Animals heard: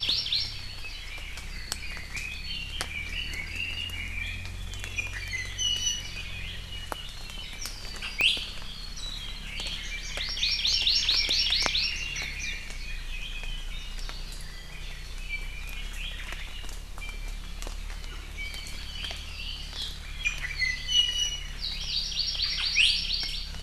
Hawaii Amakihi, Iiwi, Red-billed Leiothrix